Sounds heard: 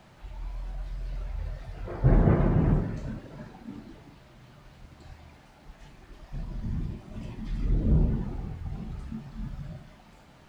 thunder, rain, water, thunderstorm